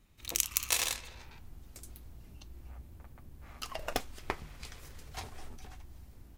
Little pills splay out onto a wooden desk. The act of picking up the pills and being dropped in has also been recorded.
Equipment: SD552 & Sennheiser MKH50